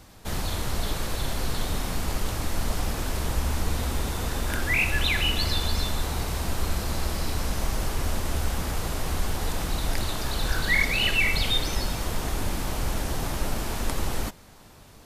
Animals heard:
Ovenbird, Swainson's Thrush, Winter Wren